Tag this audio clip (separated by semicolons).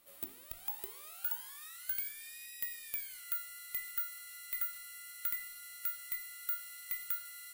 alesis; micron; synthesizer; blips